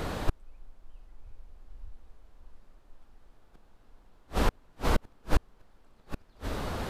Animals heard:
American Robin, Ovenbird